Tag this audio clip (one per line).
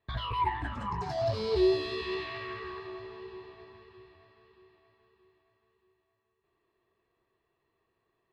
electronic
synth
electro
music-box
atmosphere
distortion
music
processed
rhythmic
noise